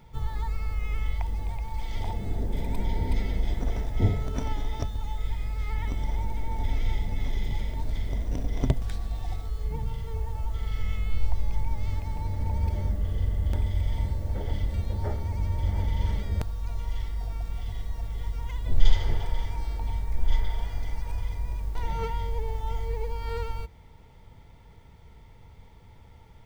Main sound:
mosquito